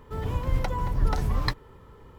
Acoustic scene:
car